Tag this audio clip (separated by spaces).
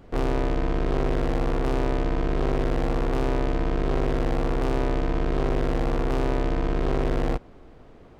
force-field soft